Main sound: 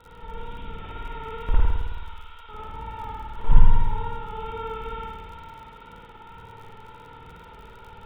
mosquito